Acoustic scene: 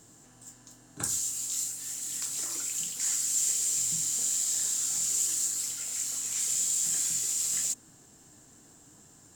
restroom